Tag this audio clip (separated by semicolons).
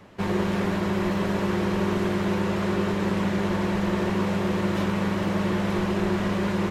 kitchen; microwave; household